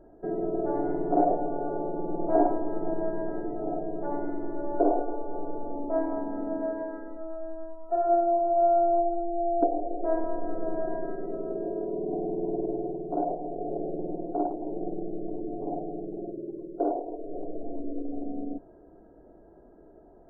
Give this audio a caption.
STM2 intro pianoknock
Faint piano middle tones of an over processed midi sequence.